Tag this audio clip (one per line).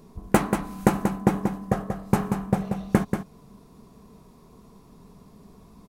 Essen
Germany
School
SonicSnaps